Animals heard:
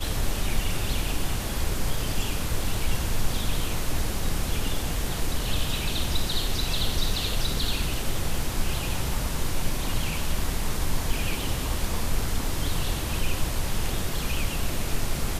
Ovenbird, Red-eyed Vireo